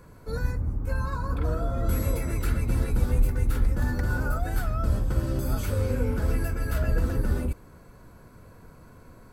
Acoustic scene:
car